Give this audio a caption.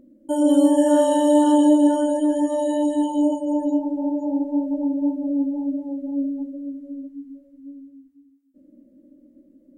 Goddess Voice
I'm helping a friend build a soundscape for a Halloween event. She needed something for a dark goddess section. So here it is.
Recorded with a Yeti Snowball and effects mastered on Mixcraft.
Hope you like it!